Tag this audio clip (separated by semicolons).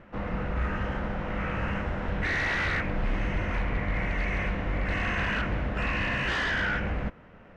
birds; field-recording; ambience; city; crow; bird; atmosphere; crows; raven